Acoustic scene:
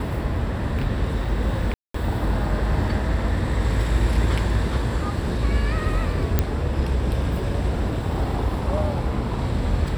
residential area